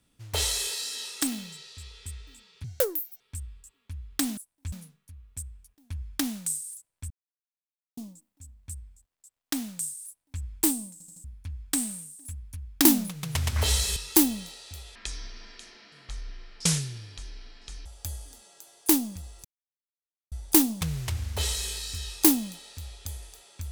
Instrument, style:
drum kit, blues